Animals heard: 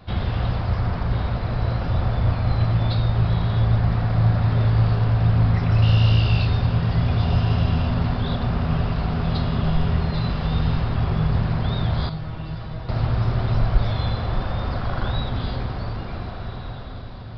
American Goldfinch, Common Grackle, Eastern Phoebe, Red-winged Blackbird